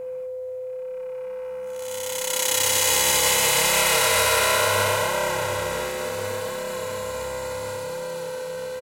Time reversal
horror-effects, terrifying, horror, sf, thrill, horror-fx, suspense, terror, drama